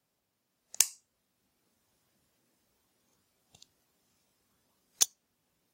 A 3-inch folding pocket-knife opening and closing. Recorded very close to the microphone. Makes a snick/click sound. The sharp blade folds into a steel housing so the sound is metal on metal.
Recorded: August 2014, with Android Voice Recorder (mono), inside/evening in very quiet room. Noise reduction with Audacity.